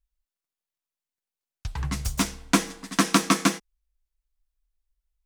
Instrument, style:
drum kit, funk